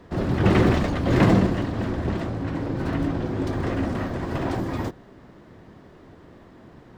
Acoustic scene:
bus